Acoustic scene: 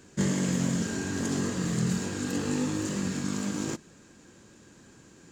residential area